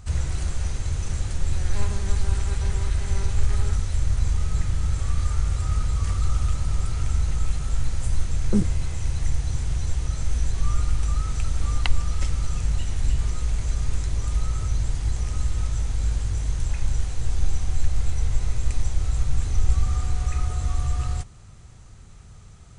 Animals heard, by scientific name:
Leptodactylus podicipinus